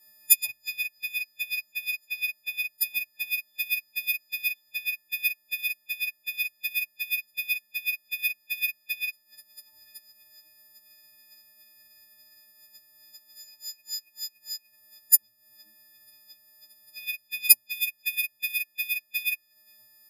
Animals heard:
Pygmy Batis, Yellow-breasted Apalis